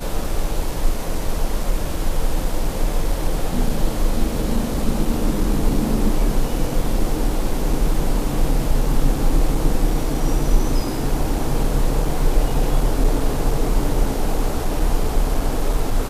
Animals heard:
Black-throated Green Warbler